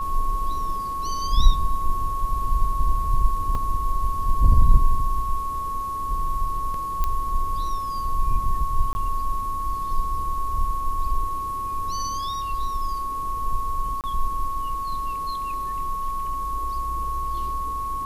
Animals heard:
Hawaii Amakihi